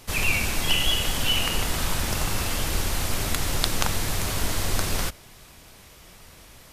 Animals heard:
American Robin